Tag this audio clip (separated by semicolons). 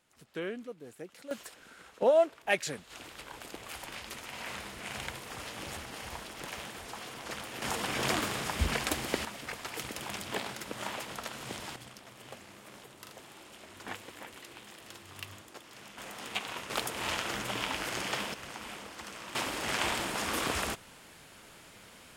pedaling; bike; fieldrecording; MS